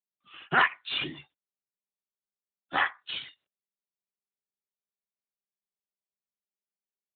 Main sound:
sneeze